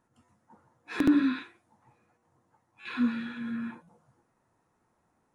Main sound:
sniff